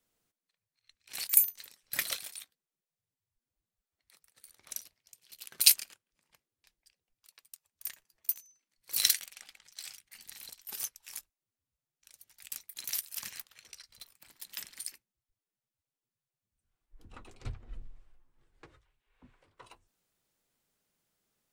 large keychain with all kinds of material - plastic & metal, falling into my hands.
clink, dink, keys, metal, tink